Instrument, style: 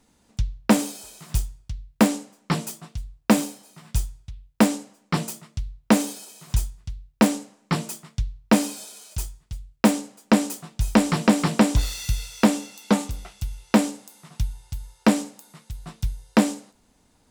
drum kit, funk